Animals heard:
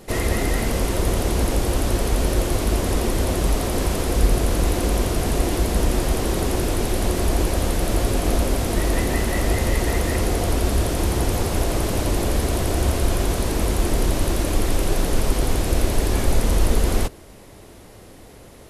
White-breasted Nuthatch